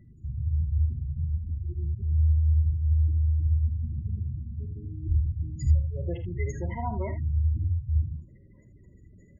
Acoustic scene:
car